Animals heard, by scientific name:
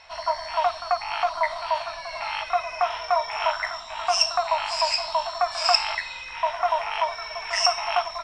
Dendropsophus minutus, Elachistocleis matogrosso, Physalaemus albonotatus, Physalaemus nattereri, Scinax fuscovarius